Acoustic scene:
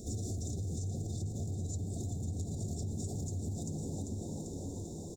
car